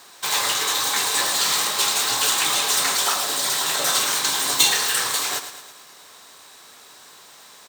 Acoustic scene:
restroom